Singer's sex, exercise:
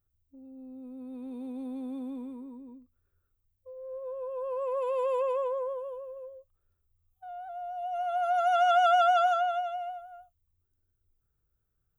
female, long tones